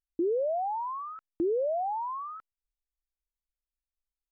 Warning sound
This is designed to be a warning siren. I was thinking of it as a sound that could be used in game development, perhaps an RPG. With a distance effect this sound noise could be used in some cool ways.